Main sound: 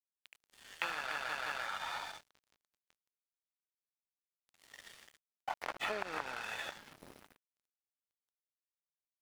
sigh